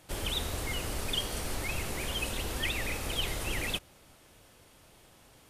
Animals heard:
Black-headed Grosbeak